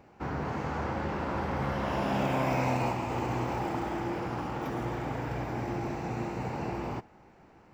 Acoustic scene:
street